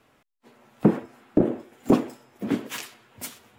These are boots recorded on set as part of the production tracks.